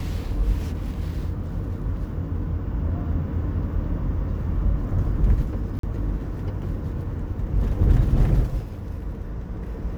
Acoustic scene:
car